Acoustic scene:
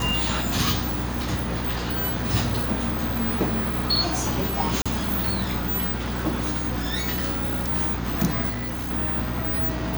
bus